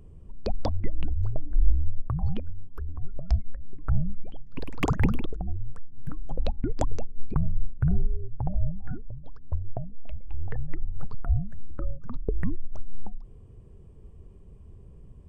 A sample I made using Ableton Grain's delay on pieces of my sample "crystal underwater"